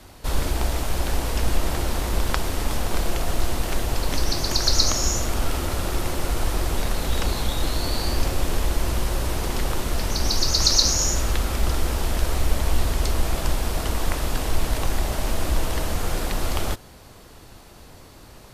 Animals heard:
Black-throated Blue Warbler, Ovenbird